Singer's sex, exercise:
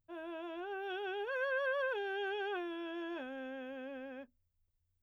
female, arpeggios